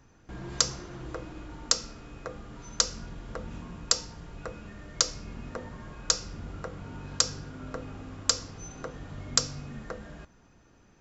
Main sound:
valve